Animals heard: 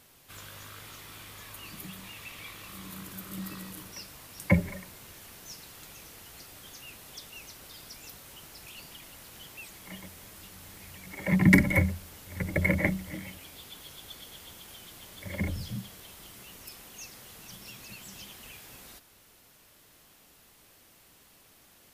Northern Puffback, Speckled Mousebird